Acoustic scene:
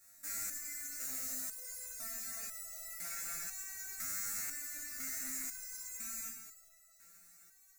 kitchen